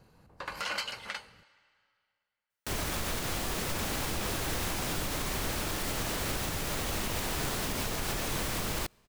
Metal handling bars in container 2
Metal handling bars in container
bars, container, handling, Metal